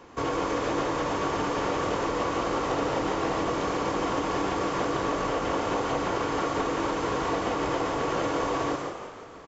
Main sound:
pump